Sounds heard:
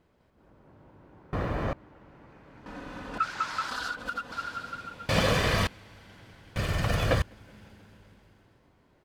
car, motor vehicle (road), vehicle